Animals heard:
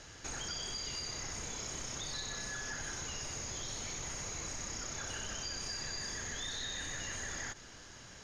Barred Forest-Falcon, Buff-throated Woodcreeper, Cinereous Tinamou, Long-winged Antwren, Piratic Flycatcher, Thrush-like Wren